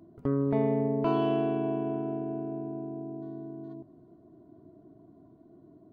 guitar arrpegio 5
This is some usefull guitar arpeggio what I was recorded on free time..